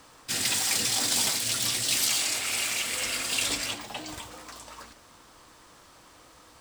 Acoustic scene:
kitchen